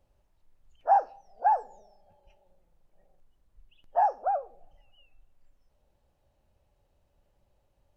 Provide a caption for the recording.
Dog Barking, Single, A
My neighbour's dog never stops... so I finally decided to get something out of it - here is a snippet. The barks have a natural echo from the surrounding countryside, and some nearby birds were chirping. I have applied occasional EQ to reduce the bass frequencies. A little bit of handling noise.
An example of how you might credit is by putting this in the description/credits:
The sound was recorded using a "H1 Zoom recorder" on 25th October 2017.
bark, barking, dog, growling